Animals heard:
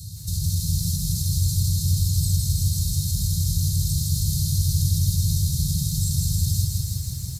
Golden-crowned Kinglet